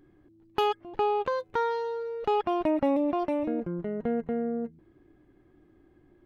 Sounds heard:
guitar, plucked string instrument, musical instrument, music